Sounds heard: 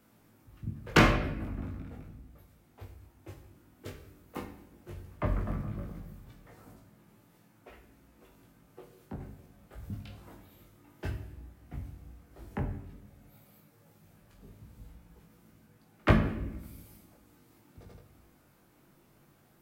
footsteps, wardrobe drawer open close